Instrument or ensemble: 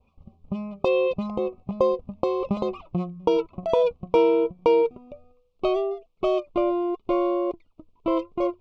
acoustic guitar